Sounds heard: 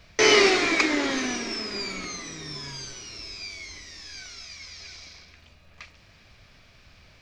domestic sounds and home sounds